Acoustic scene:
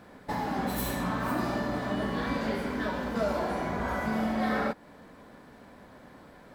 crowded indoor